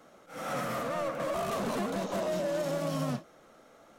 Ghost Moan 1
From my horror game "Black Rose". Ghost (Sullivan James) letting out a loud moan. This clip is heard in the "Visitation Room" when he sits up in his coffin.
voice, scary, moan, james, creepy, groan, ghost, black, rose, horror, sullivan, monster